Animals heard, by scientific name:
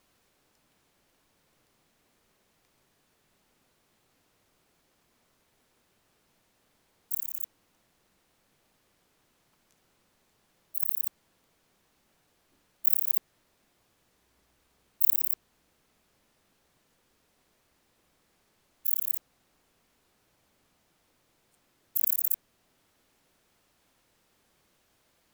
Pachytrachis gracilis